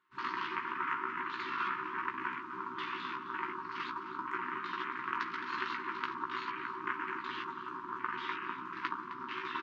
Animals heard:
American Crow, Red-eyed Vireo